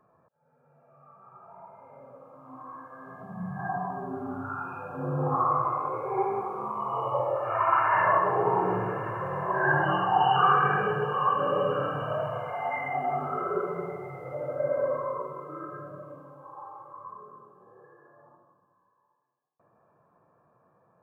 This sound was created by taking a recording of a bath emptying, slowing it down and running it through several passes of aggressive noise reduction. Processed in Cool Edit Pro.
noise-reduction, underwater